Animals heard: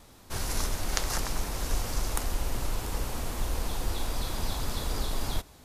Ovenbird